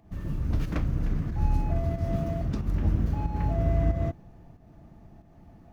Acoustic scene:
bus